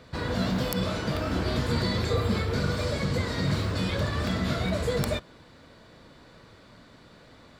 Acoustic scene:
street